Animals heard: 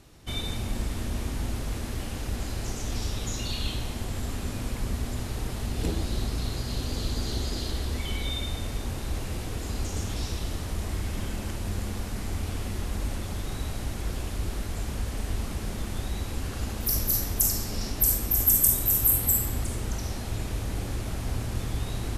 Eastern Wood-Pewee, House Wren, Ovenbird, Wood Thrush